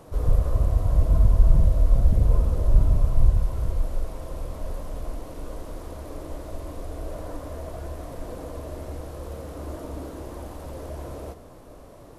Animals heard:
Canada Goose